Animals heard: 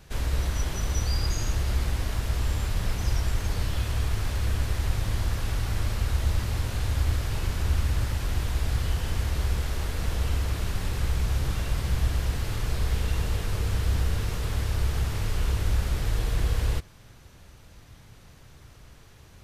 Black-throated Green Warbler, Brown Creeper